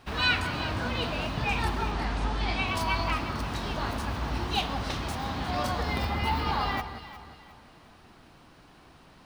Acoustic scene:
park